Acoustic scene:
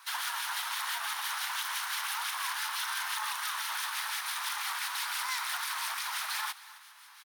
park